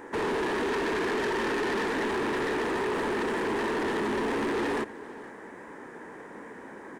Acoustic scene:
street